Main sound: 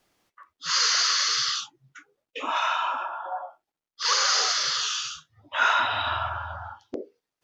sniff